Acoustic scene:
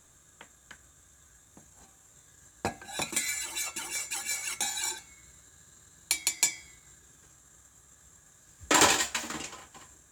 kitchen